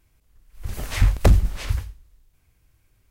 falling on TATAMI
accident, beat, fall, falling, hit, Japan, Japanese, tatami